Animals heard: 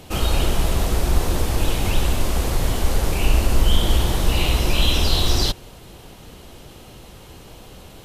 Ovenbird, Red-eyed Vireo, Scarlet Tanager